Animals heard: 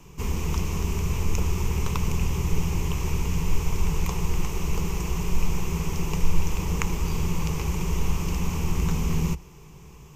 Black-throated Green Warbler, Hairy Woodpecker